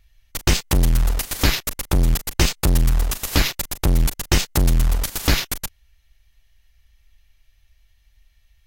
Atari ST Beat 05
Beats recorded from the Atari ST
Drum, Atari, Electronic, Beats, Chiptune